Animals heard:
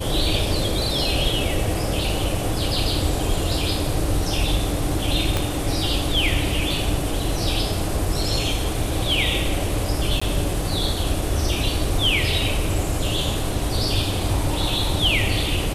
Red-eyed Vireo, Veery